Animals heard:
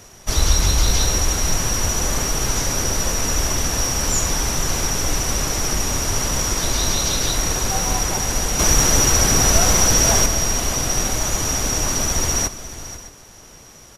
Cinnamon Bracken-Warbler